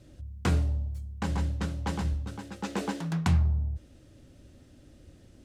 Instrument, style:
drum kit, jazz